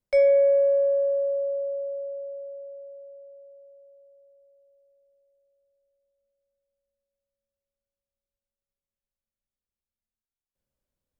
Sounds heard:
mallet percussion, percussion, musical instrument, music